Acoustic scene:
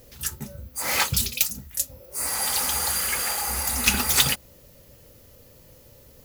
restroom